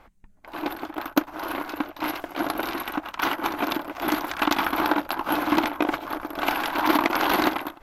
Sifting Through Bolts
Sifting through a box of 2 inch bolts in a tool kit. The bolts were fairly thick and I was searching through just one box of them by hand and letting them fall back onto one another.
aip09, bolts, clink, clinking, hardware, metal, sift, sifting, tool, tool-box